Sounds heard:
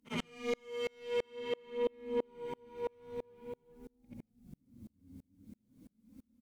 bowed string instrument, musical instrument, music